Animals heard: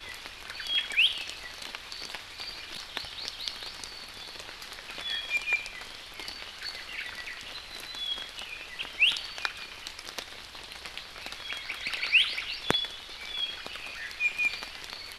Apapane, Hawaii Amakihi, Iiwi, Omao